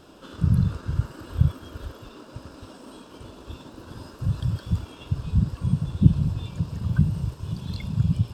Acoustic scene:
park